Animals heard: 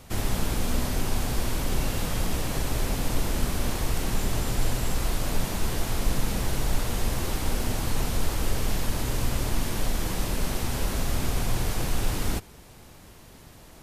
Brown Creeper